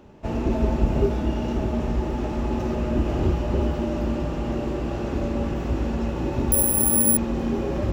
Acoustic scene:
subway